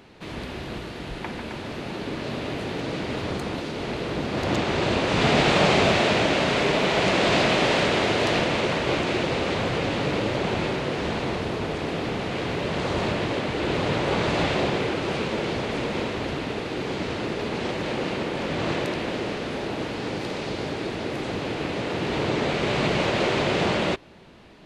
Storm Outside Metal-Framed Window
This is a field recording of a storm howling beyond the large metal window of a five storey building.
wind, window